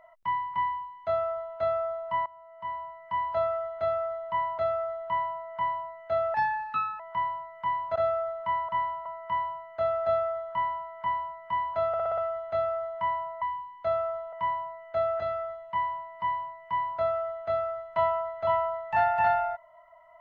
A simple piano melody created for the Music Stock of CANES Produções.
I can't describe this piece, it starts calm, then the chase feeling kicks in. Could work as a suspenseful scene as well. But you're the directors, have fun!
film, soundtrack, cinematic, chase, sting, movie, driving, loop